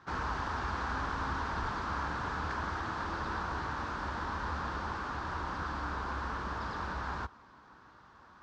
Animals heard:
American Goldfinch